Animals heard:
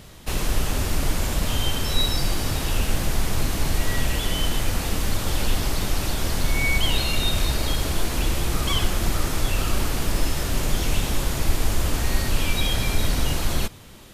American Crow, Eastern Wood pewee, Hermit Thrush, Ovenbird, Red-eyed Vireo, Yellow-bellied Sapsucker